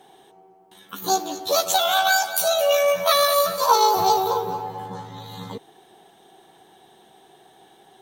Auto Tune Sample
Here's a sample I made using the FL Studio Pitcher VST plugin. I used the VST in Audacity in combination with AM Pitch Shifter plug in.